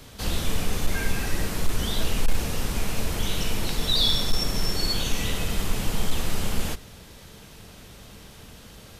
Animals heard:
Black-throated Green Warbler, Red-eyed Vireo, Wood Thrush